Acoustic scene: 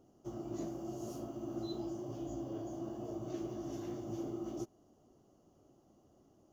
bus